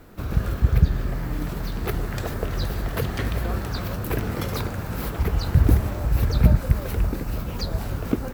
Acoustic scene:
park